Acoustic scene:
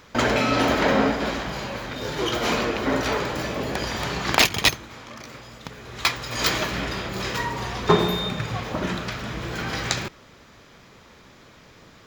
restaurant